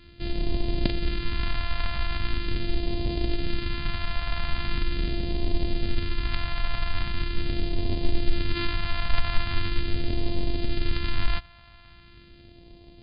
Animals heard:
Black-throated Green Warbler, Hermit Thrush